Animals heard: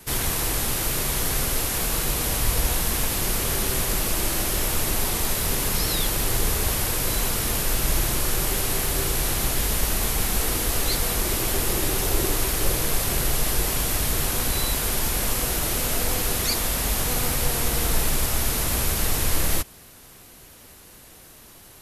Hawaii Amakihi, Warbling White-eye